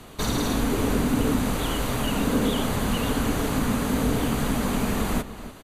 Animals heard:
MacGillivray's Warbler, Western Tanager